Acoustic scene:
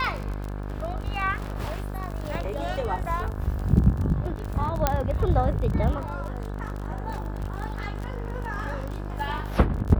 park